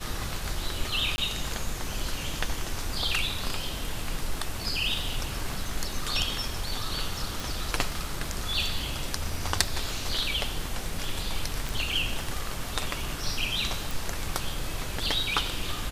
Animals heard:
American Crow, Black-and-white Warbler, Indigo Bunting, Red-eyed Vireo